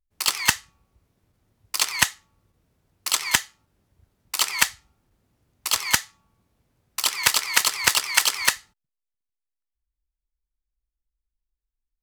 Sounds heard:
camera, mechanisms